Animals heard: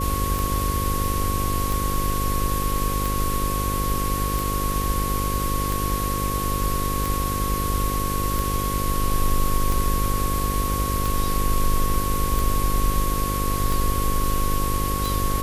Hawaii Amakihi